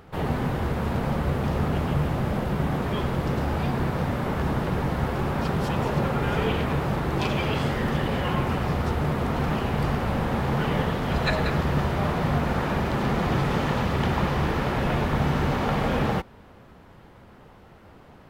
Jun Kaneko Dango 02 Android
Urban ambient captured as an attempted contact recording of one of Jun Kaneko’s ceramic Dango sculptures (2 of 4) in San Jose, CA, USA . Sampled on February 12, 2011 using a Sony Ericsson Xperia X10 wired piezo microphone, adhered with putty.
ceramic, contact, contact-mic, contact-microphone, field-recording, improvised-mic, urban, wikiGong